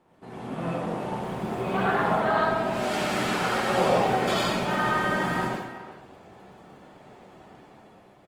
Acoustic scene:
cafe